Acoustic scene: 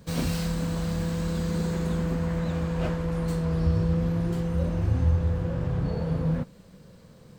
bus